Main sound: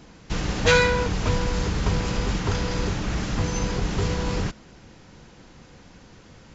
slide rail